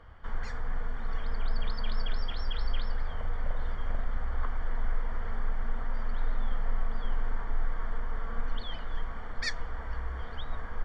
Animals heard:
Hawaii Amakihi